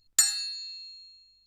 SFX for a sword fight-- short hit